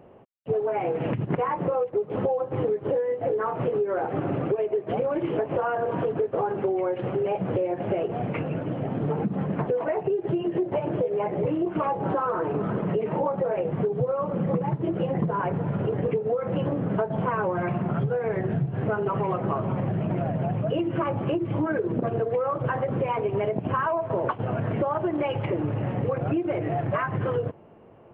Refuge protest
A Refugee protest in Federation Square, Melbourne late 2013 in passing, recorded a segment from tram stop at Flinders st, on Lifes Good mobile phone, lo fi sample converted in softare